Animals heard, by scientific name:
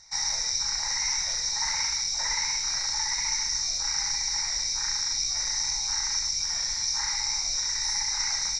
Boana albopunctata, Physalaemus cuvieri